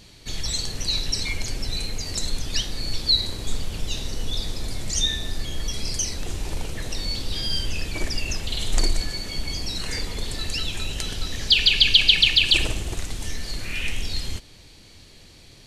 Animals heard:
Apapane, Hawaii Creeper, Iiwi, Omao, Warbling White-eye